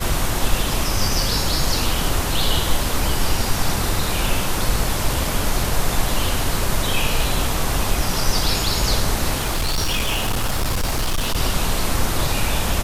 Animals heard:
Chestnut-sided Warbler, Red-eyed Vireo